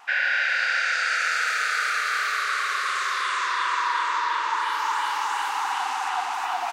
A synthesiser fx from one of my own software synthesiser.